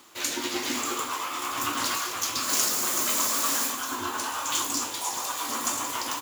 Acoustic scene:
restroom